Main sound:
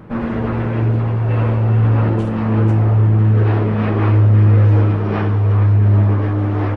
airplane